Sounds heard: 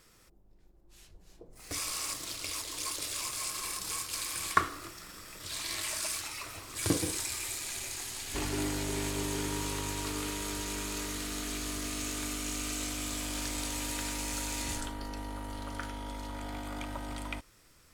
coffee machine, running water